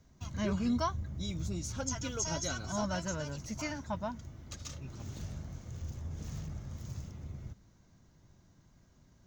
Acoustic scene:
car